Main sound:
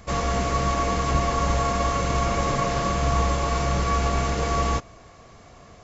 fan